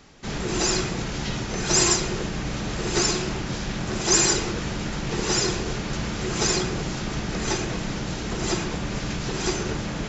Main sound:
slide rail